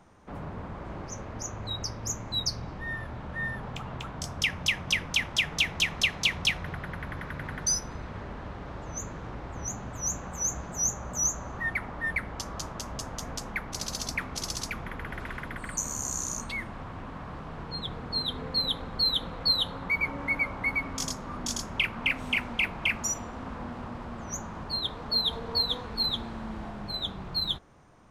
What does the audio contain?
Night Bird Moscow in May_background Skytrain and the road
Bird, City, Moscow, Night, Russia